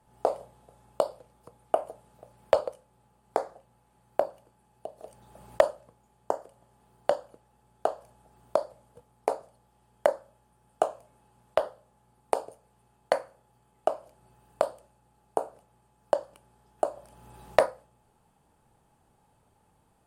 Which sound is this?
A recording of a two legged hoofed walk. Made with cups and optimism.